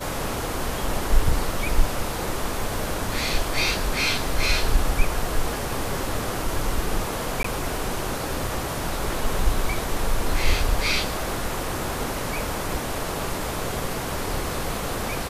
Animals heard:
Steller's Jay